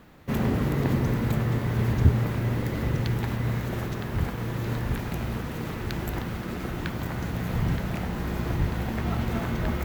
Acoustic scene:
residential area